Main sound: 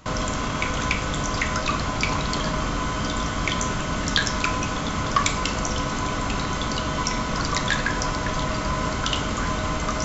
pump